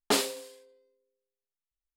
SD13x03-Pearl-MP,TSn-RS-v16
A 1-shot sample taken of a 13-inch diameter, 3-inch deep Pearl brass piccolo snare drum, recorded with a Shure SM-58 close-mic on the batter head, an MXL 603 close-mic on the bottom (snare side) head and two Peavey electret condenser microphones in an XY pair. The drum was fitted with an Evans G Plus (hazy) head on top and a Remo hazy ambassador snare head on bottom.
Notes for samples in this pack:
Tuning:
VLP = Very Low Pitch
LP = Low Pitch
MLP = Medium-Low Pitch
MP = Medium Pitch
MHP = Medium-High Pitch
HP = High Pitch
VHP = Very High Pitch
Playing style:
CS = Cross Stick Strike (Shank of stick strikes the rim while the butt of the stick rests on the head)
HdC = Head-Center Strike
HdE = Head-Edge Strike
RS = Rimshot (Simultaneous head and rim) Strike
Rm = Rim Strike
Snare Strainer settings: